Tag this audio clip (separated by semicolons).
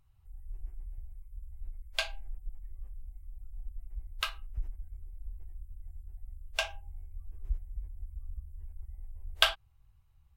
electric; hand; harsh; switch